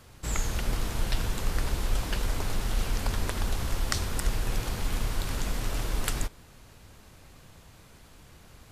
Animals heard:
Black-and-white Warbler